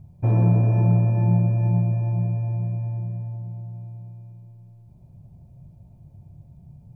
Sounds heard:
singing, musical instrument, human voice, music